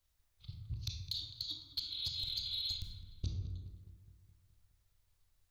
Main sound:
cough